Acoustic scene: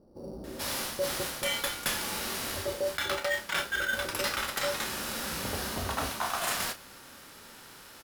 kitchen